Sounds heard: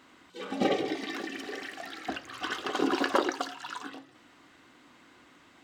toilet flush, domestic sounds and home sounds